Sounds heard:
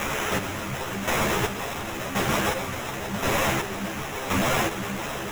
guitar, plucked string instrument, musical instrument, music